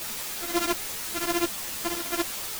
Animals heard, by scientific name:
Platycleis intermedia